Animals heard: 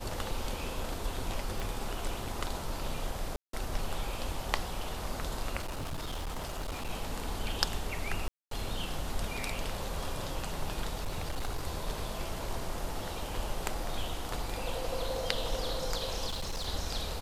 Ovenbird, Scarlet Tanager